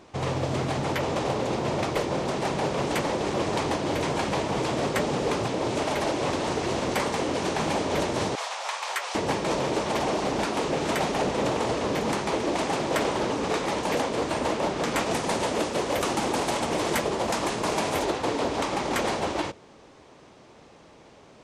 Soundscape-udkast2 Klaver
A soundscape of a quiet room with the coffeemaker going, a train passing, some practising piano next door and someone putting on an opera record at the end
piano, soundscape, passing, clock, time, train